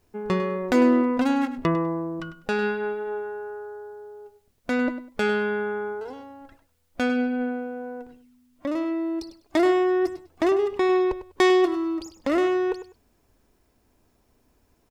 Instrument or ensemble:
acoustic guitar